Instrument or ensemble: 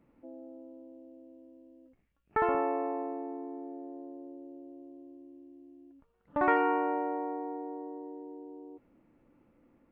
electric guitar